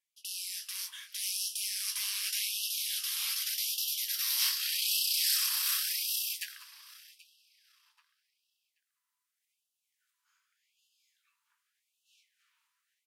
A simple build up I made by Beat-boxing
Beat-box, drums